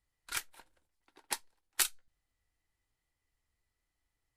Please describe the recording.
Recorded from a steyr aug airsoft gun. Reload sound in stereo.
click, metal, rifle, magazine, load, reload, gun, airsoft, aug